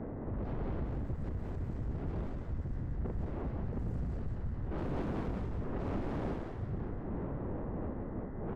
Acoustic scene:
residential area